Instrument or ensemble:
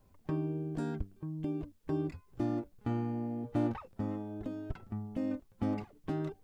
acoustic guitar